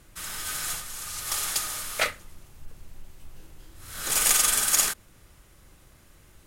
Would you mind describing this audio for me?
Window Blinds
blinds, curtain, window